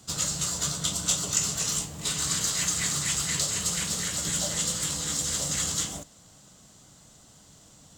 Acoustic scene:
restroom